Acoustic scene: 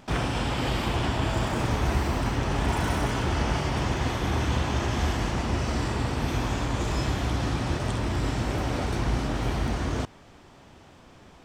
residential area